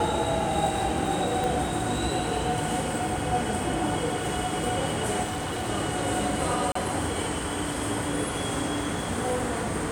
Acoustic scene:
subway station